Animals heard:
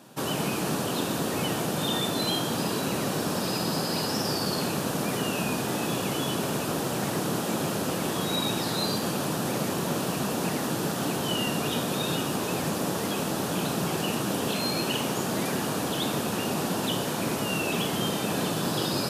Hermit Thrush, Orange-crowned Warbler